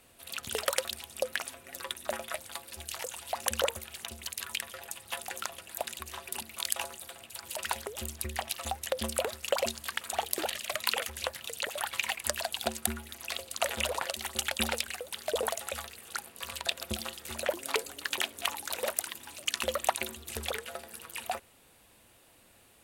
Irregular, Low Frequency Dropping Water
Single Small Fountain recording, with Zoom H4
splash, relaxing, fountain, relaxation, brook, trickle, trickling, flow, meditative, liquid, gurgling, creek, field-recording, ambient, flowing, shallow, water, waves, river, bubbling, babbling, nature, stream, gurgle